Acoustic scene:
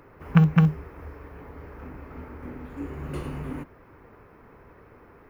elevator